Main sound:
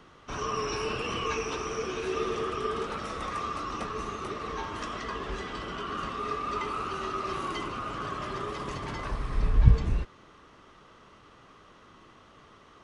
ship or boat